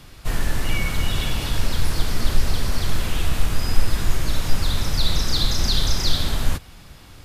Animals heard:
Hermit Thrush, Ovenbird, Red-eyed Vireo